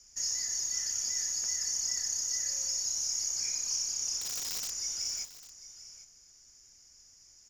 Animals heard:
Black-faced Antthrush, Buff-breasted Wren, Goeldi's Antbird, Gray-fronted Dove, Little Woodpecker, Rufous-fronted Antthrush